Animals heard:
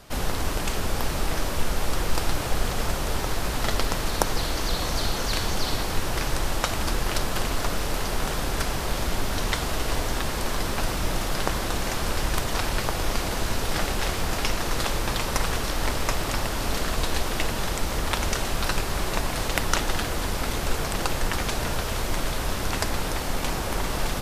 Ovenbird